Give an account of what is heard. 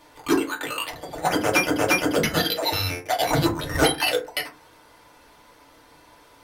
rythmc pinball
A LITTLE SPASTIC, THIS ONE. one of a series of samples of a circuit bent Speak N Spell.
lo-fi, bent, glitch, circuit, speak, spell, lofi, circuitbent